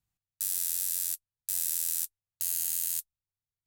Civilian Stun Gun 1/2 second zap
This is an updated (improved is debatable) version of my previous electric contact stun gun firing sound, except longer and without peaking.
You'll immediately notice it sounds like the boring buzz of a bee. Oh well, not like you'll get a lightning storm.
That's about it. Don't forget to have fun.
Copy pasta
Also commonly and incorrectly referred to as a "Taser" which is on the same level as calling a magazine a "clip". See Google for more info.
I can't help that it sounds like a bee. Also if it's too short, you'll have to make it longer in your DAW.
Uses (apart from videos that involve a stun gun or maybe a real Taser brand Taser): magic lighting zaps? A game show buzzer?
Possible VST modifications
Reverb: Sound impulses for speakers
Distortion (Guitar style): Military style radio noise
Chorus/flange: Science sounding things